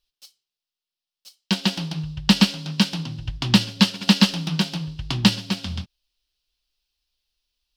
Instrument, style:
drum kit, rock